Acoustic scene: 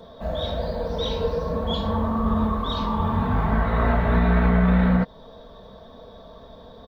residential area